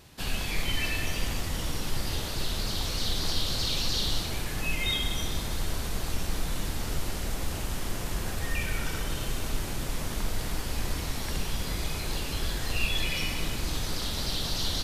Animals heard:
Black-throated Green Warbler, Ovenbird, Rose-breasted Grosbeak, Wood Thrush